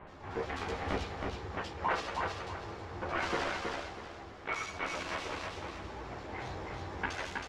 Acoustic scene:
kitchen